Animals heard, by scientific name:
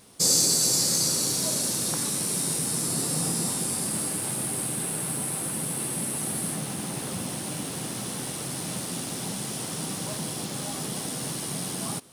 Neotibicen davisi